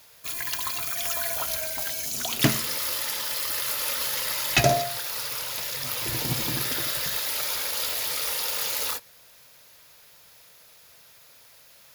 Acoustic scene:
kitchen